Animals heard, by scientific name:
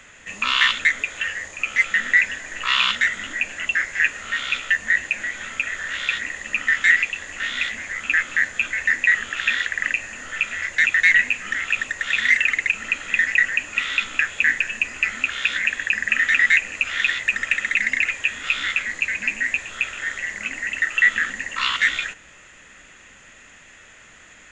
Boana bischoffi, Leptodactylus latrans, Scinax perereca, Sphaenorhynchus surdus